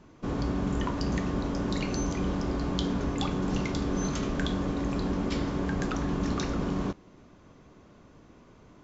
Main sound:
pump